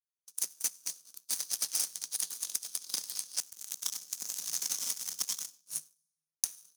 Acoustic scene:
restroom